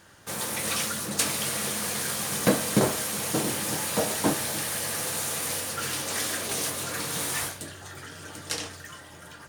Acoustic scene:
kitchen